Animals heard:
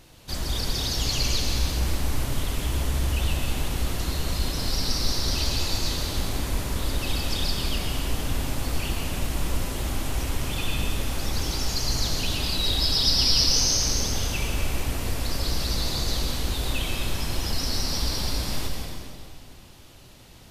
Black-throated Blue Warbler, Chestnut-sided Warbler, Mourning Warbler, Red-eyed Vireo, Yellow-rumped Warbler